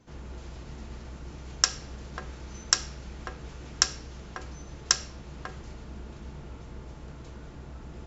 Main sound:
valve